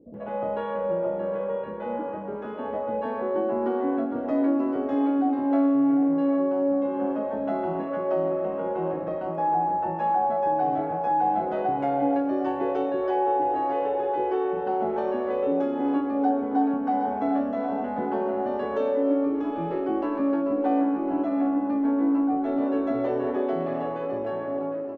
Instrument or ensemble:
solo piano